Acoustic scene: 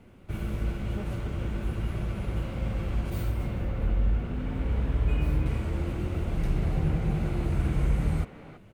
bus